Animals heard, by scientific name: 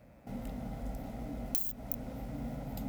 Isophya obtusa